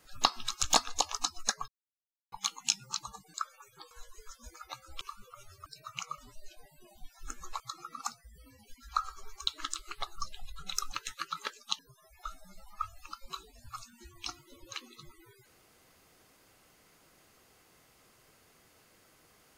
soapy sounds
rubbing mousse in my hands to sound like hand soap
hands, wash